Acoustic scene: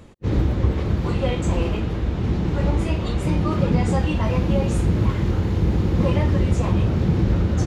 subway